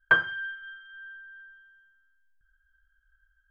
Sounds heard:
piano, keyboard (musical), musical instrument, music